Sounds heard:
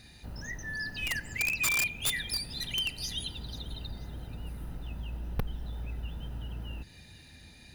bird vocalization and bird call and bird song, bird, wild animals, animal